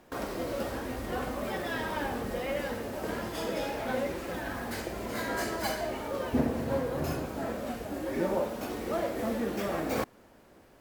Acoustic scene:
restaurant